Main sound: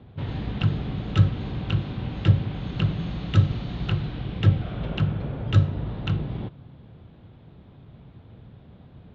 valve